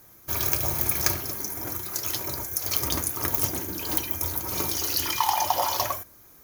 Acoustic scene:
kitchen